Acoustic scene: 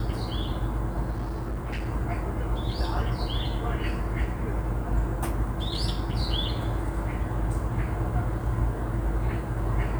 park